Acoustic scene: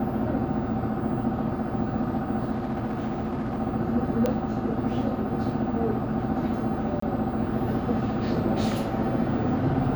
bus